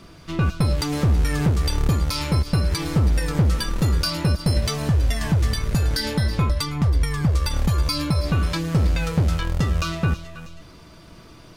Last Dance
beat, rythm, drumn, bass